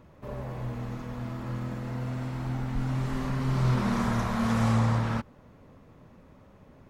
Street noise recording with a shot gun mic